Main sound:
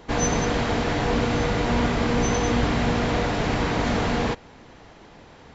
fan